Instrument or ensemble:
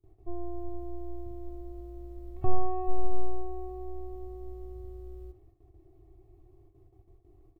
electric guitar